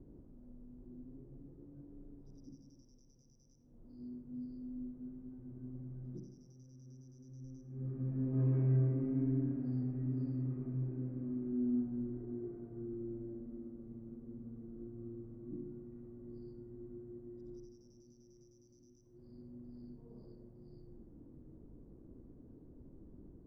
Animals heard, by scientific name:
Svercus palmetorum